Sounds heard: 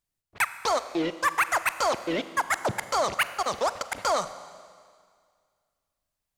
scratching (performance technique), musical instrument, music